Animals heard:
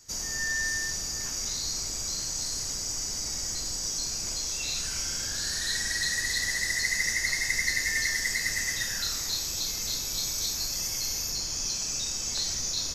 Cinereous Tinamou, Cinnamon-throated Woodcreeper